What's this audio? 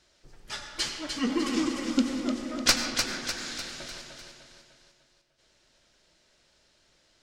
WALLAEYS Jeremy 2015 2016 TheAsylum
Welcome to the Asylum !
This creepy sound is the recording sound of laughts that I cut to work with other sound to immerse us in a creepy atmosphere of mental asylum. I transformed the laughs in tears by reducing speed, and a delay to add an effect of inaccuracy.
Typologie (cf. P. Schaeffer):
V = continu varié
C’est un groupe de son nodal
La timbre harmonique de ce son est métallique,
La microstructure du son peut être associé à un son étrange , déstabilisant .
Le grain du son est à la fois lisse et rugueux. Le son comporte de vibrato notamment dans la voix.
L’attaque du son est assez douce pour ensuite laisse place à des sons plus fort. C’est une dynamique graduelle.
Le son possède des variations en forme d’escalier.
Profil de Masse : Site
voice, sinister, Asylym, horror, creepy, tears, sad, evil, nightmare, loud